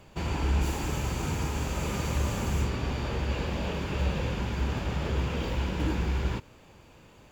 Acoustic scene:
subway